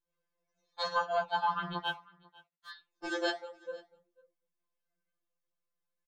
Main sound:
laughter